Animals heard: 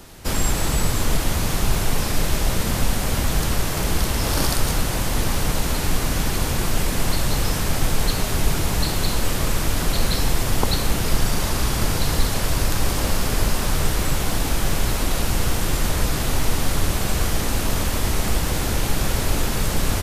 Golden-crowned Kinglet, Red Crossbill, Red Squirrel